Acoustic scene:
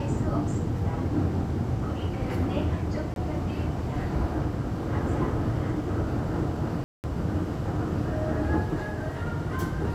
subway